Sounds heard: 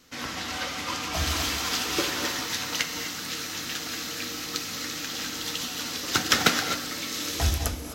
running water, toilet flushing